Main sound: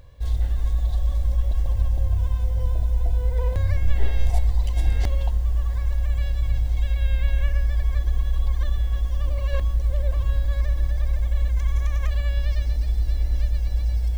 mosquito